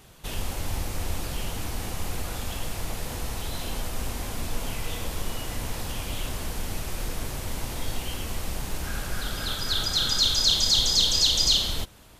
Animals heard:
American Crow, Hermit Thrush, Ovenbird, Red-eyed Vireo